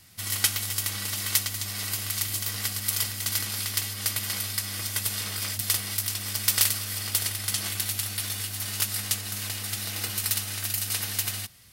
Welding 3 continious
Welding sounds made by welding with the electric current.
welder, jump, noise, electric, work, metal, spark, weld, welding, powerup, power, electrode